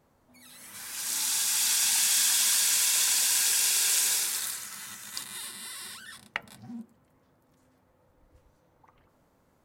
sinking turning on and off
Turning on a kitchen sink and turning it off
turn-on, water, sink-running